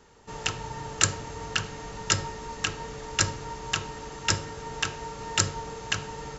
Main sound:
valve